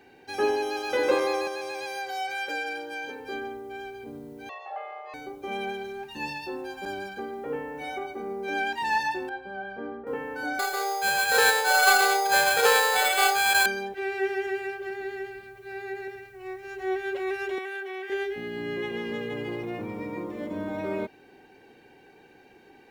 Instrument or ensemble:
accompanied violin